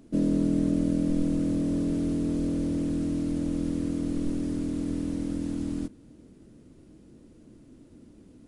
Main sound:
piano